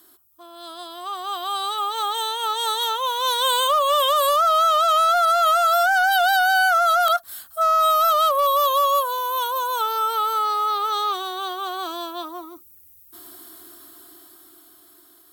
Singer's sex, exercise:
female, scales